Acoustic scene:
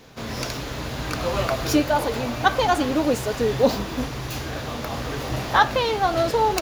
restaurant